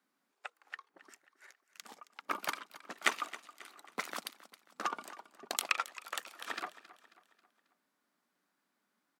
SFX wood stone floor walking trample pile
SFX, wood, fall, pile, bunch, stone floor, drop, falling, hit, impact
SFX, pile, impact, falling, bunch, drop, floor, fall, wood, stone, hit